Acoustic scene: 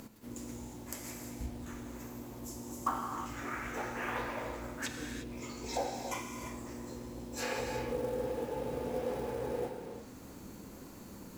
restroom